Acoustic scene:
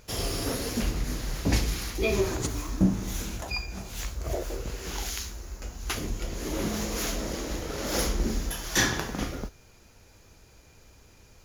elevator